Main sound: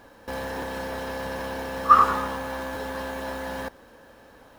sigh